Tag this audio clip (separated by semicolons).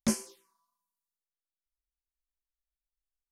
13x3; audix; d6; drum; fuzzy; multi; sample; snare; tama; velocity